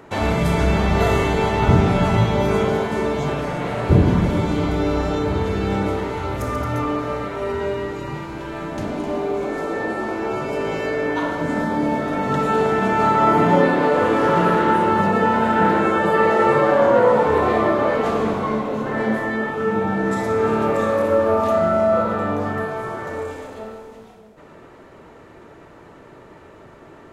Big orchestra tuning in concert hall - 3 a's from oboe for basses, strings and winds. Olympus LS11
orchestra, oboe, strings, tuning, winds, doublebass